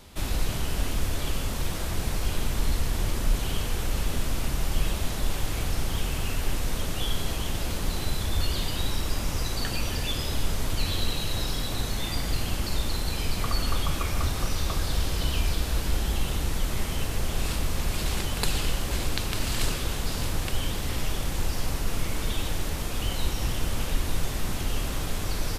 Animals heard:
Ovenbird, Red-eyed Vireo, Winter Wren, Yellow-bellied Sapsucker